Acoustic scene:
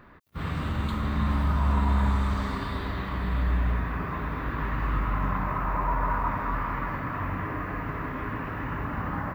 street